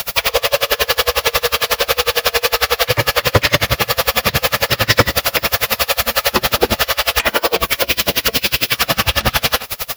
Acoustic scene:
kitchen